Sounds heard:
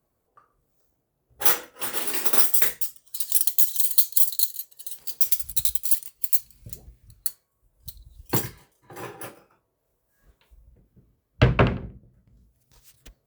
cutlery dishes, wardrobe drawer open close